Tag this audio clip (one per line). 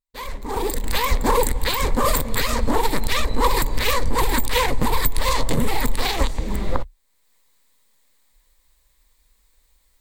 Sound
Window
Open
Library